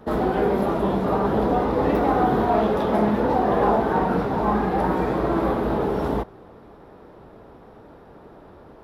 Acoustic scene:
crowded indoor